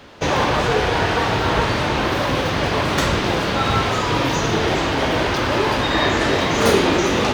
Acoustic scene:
subway station